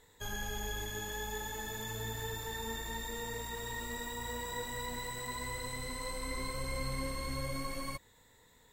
Pitch Paradox up
This is an example of the 'pitch paradox' listen to the rising pitch, and it seems to keep rising forever, which is impossible, hence the paradox :)
pitch, rising, shepard-scale